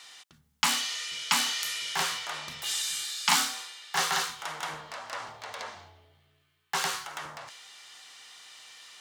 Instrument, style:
drum kit, rock